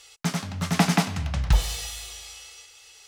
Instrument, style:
drum kit, soul